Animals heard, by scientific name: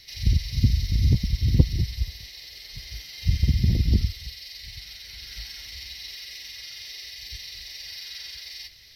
Psaltoda harrisii